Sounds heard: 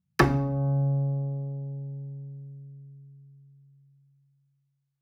bowed string instrument, musical instrument, music